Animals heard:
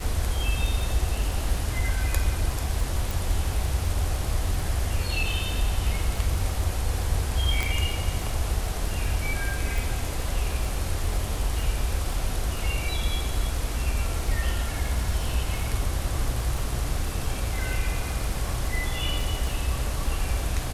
Wood Thrush